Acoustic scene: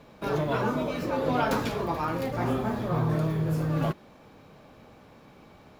restaurant